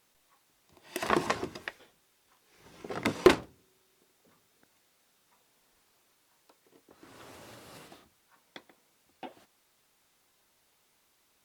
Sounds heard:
drawer open or close, domestic sounds and home sounds